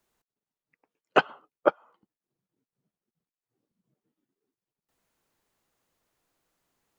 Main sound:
cough